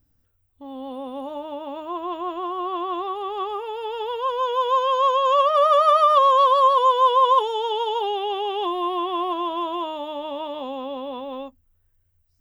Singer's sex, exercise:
female, scales